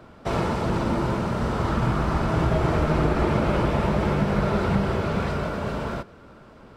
highway to hell on mushrooms on a bridge